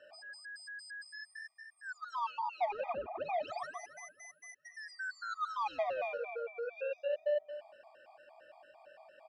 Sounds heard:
musical instrument, music